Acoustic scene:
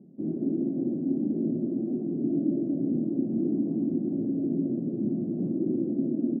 subway station